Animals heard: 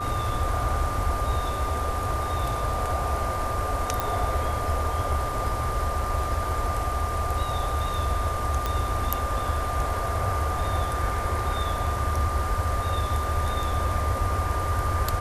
Blue Jay